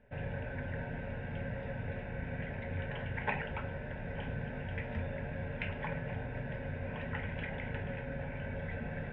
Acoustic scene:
restroom